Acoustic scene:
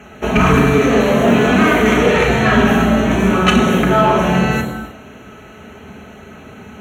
cafe